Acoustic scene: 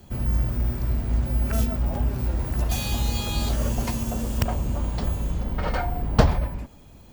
bus